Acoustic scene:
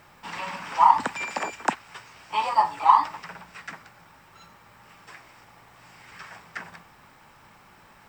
elevator